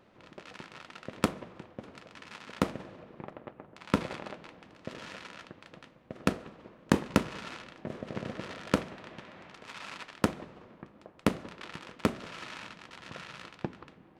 New year fireworks
firework, new